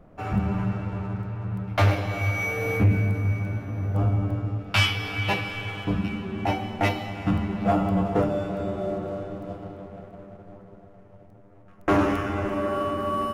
A metallic percussive sound of my house. I added reverb and some effects with audacity.